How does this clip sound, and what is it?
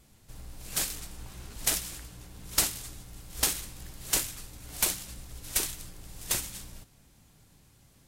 Hitting a man with the branch o a palm tree